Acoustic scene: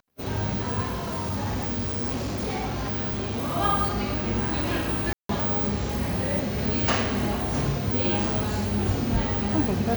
cafe